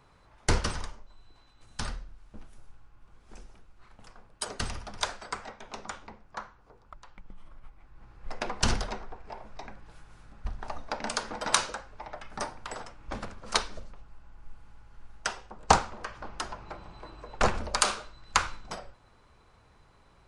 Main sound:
alarm